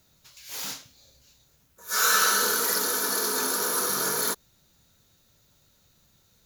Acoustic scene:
restroom